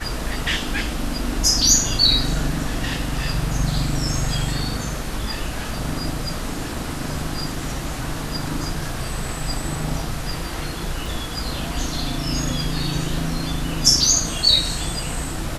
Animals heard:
Orange-billed Nightingale-Thrush, White-fronted Parrot